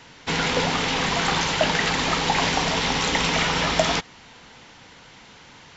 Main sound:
pump